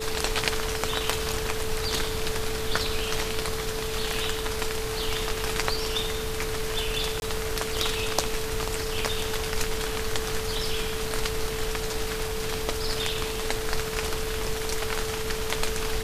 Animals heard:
Red-eyed Vireo